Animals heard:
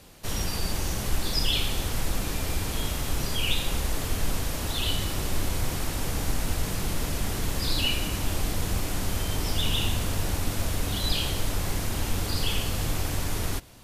Black-throated Green Warbler, Hermit Thrush, Red-eyed Vireo